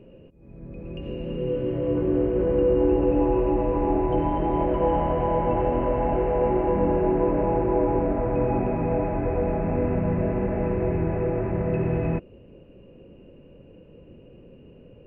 This pad sound was made with Reason and is very soothing with some weird twinkly sounds off in the distance.